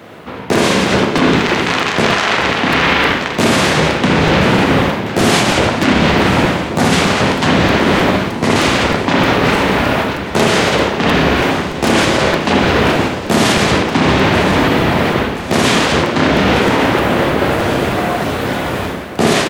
Fireworks - Ariccia
From the window of a house that overlooks the side of the bridge, you can hear the fireworks launched from the plain of Vallericcia one side, while on the other they create a counterpoint with the echo of the fires themselves, slamming on the bridge and between its arches. Recorded with Zoom H4n and Schoeps microphones in ORTF technique.
Dalla finestra di una casa che affaccia sul lato del ponte, si possono ascoltare i fuochi d'artificio lanciati dalla piana di Vallericcia da un lato, mentre dall'altro creano un contrappunto con l'eco dei fuochi stessi, che sbatte sul ponte e tra le sue arcate. Registrato con Zoom H4n e microfoni Schoeps con tecnica ORTF.
delay, paesaggio-sonoro, eco, fuochi-artificiali, fireworks, soundscape